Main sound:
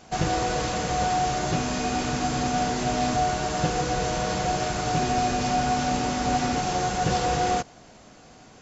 slide rail